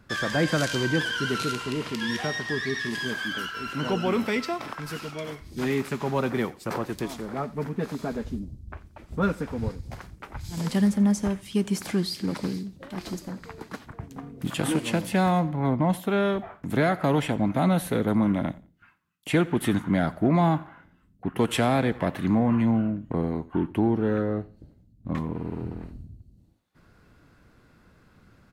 An audio incursion to the Rosia Montana gold mine where visitors are presented the galleries and at the same time an on the run interview is conducted. Sound work by Maria Balabas.